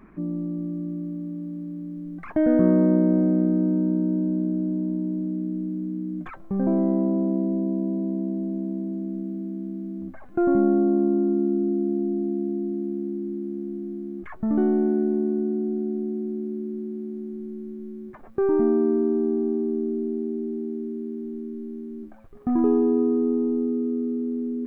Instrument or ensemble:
electric guitar